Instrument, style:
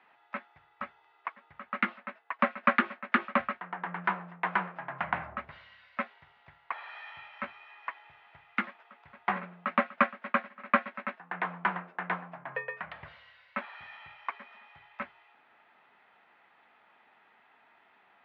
drum kit, latin